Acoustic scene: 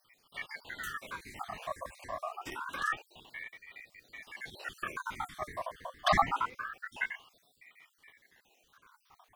elevator